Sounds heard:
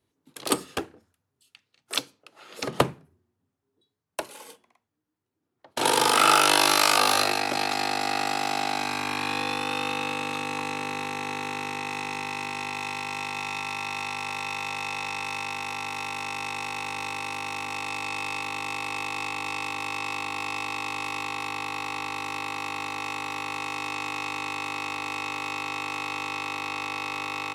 coffee machine